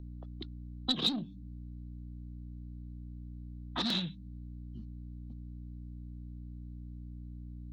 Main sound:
sneeze